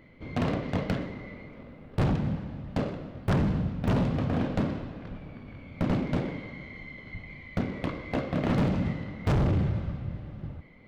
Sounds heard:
fireworks, explosion